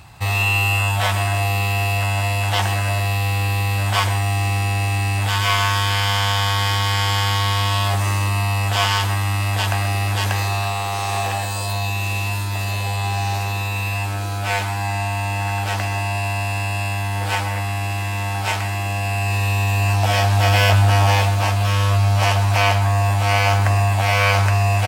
Hair Clippers / Hair-cut with Clippers. In hand and in use.